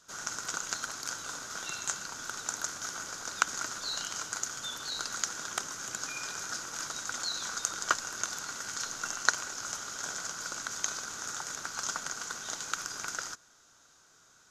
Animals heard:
Apapane, Iiwi